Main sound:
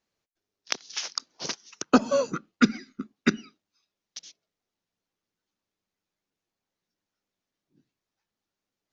cough